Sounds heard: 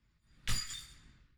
keys jangling, domestic sounds and home sounds